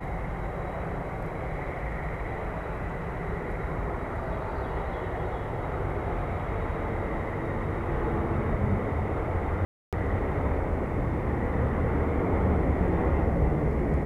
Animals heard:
Veery